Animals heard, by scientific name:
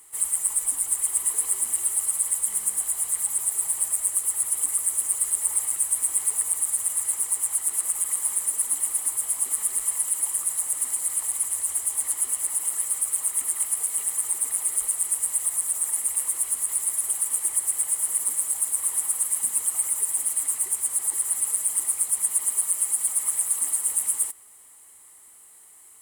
Tettigonia cantans